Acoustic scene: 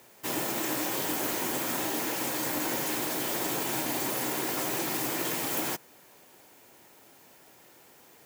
kitchen